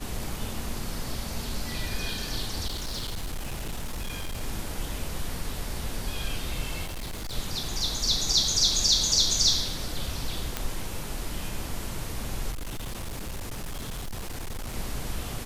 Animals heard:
Blue Jay, Chestnut-sided Warbler, Ovenbird, Red-eyed Vireo, Wood Thrush